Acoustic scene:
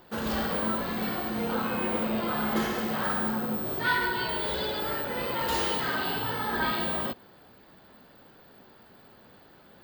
cafe